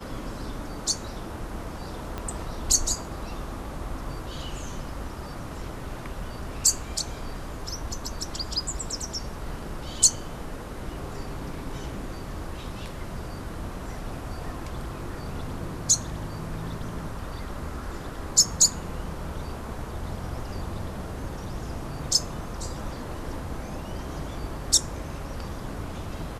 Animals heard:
Rufous-capped Warbler